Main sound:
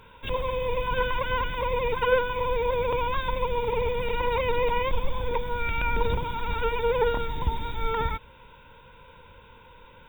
mosquito